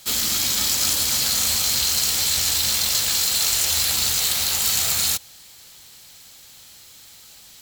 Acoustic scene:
restroom